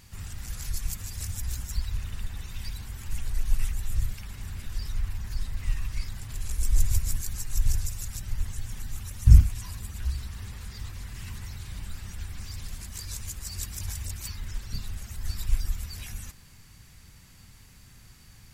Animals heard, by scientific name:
Pseudochorthippus parallelus